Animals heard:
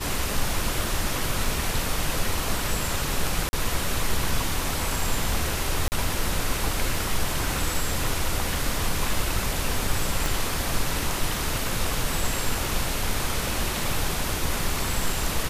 Cedar Waxwing